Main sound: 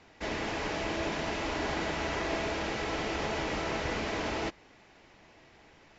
fan